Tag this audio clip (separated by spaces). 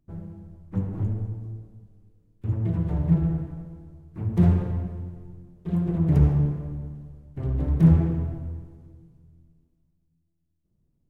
cinematic orchestra strings pizzicato viola orchestral ensemble classic